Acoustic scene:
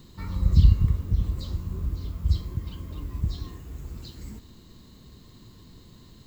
park